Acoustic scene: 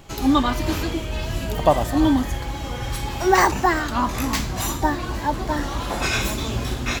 restaurant